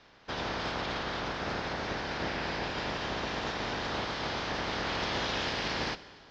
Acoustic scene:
street